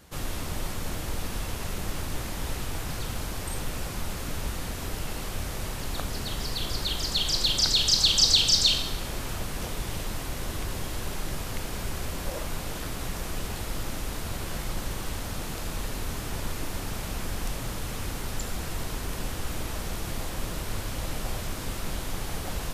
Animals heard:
Ovenbird